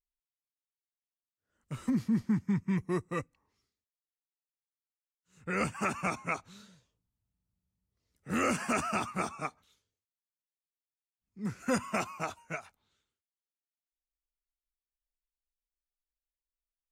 My stab at a maniacal bad guy laugh.
Rode NTG-3 inside of a fort made of bass traps.